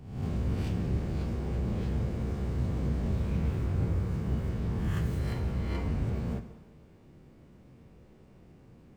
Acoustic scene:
subway